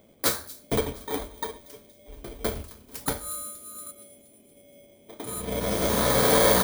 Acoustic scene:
kitchen